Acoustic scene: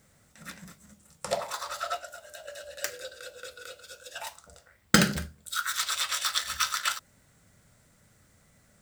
restroom